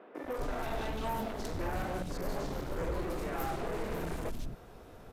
LAX Hilton Lobby
Begins with an elevator ride to the first floor lobby of the LAX Airport Hilton. Recorded with an Edirol-R9.
hotel-lobby, field-recording